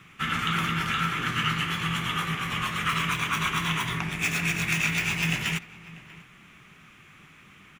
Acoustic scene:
restroom